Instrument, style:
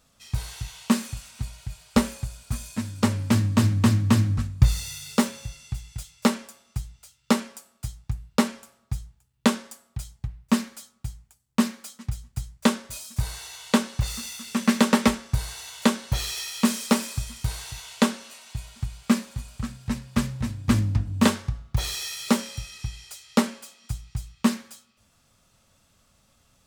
drum kit, rock